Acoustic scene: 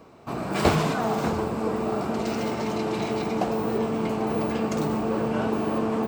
cafe